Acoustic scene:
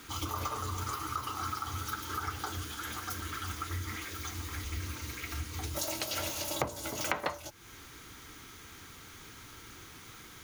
kitchen